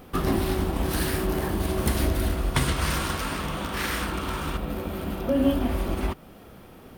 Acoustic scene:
elevator